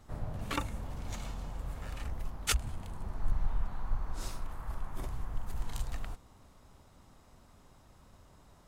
Digging3Tired:Vocal
A recording of me digging a grave for a film I was making. By this point I was very tired in the sun, so expect heavy breathing, sniffling and tiresome digging.